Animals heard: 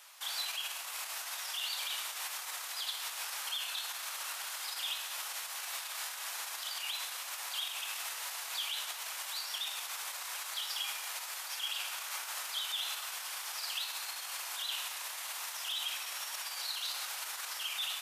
Black-throated Green Warbler, Red-eyed Vireo